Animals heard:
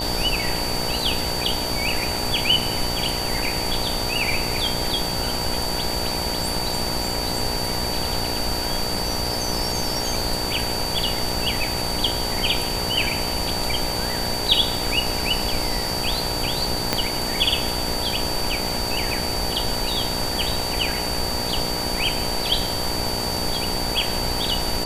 Black-headed Grosbeak, Hermit Warbler, Orange-crowned Warbler